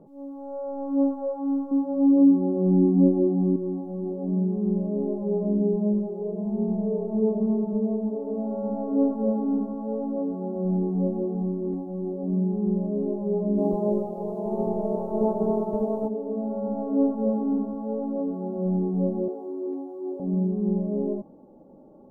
FM pad
A little loop of a pad in a volca FM synth, 120BPM.
ambiance, digital, electronic, fm-synth, fm-synthesizer, korg, pad, synth, synthesizer, volca, volca-fm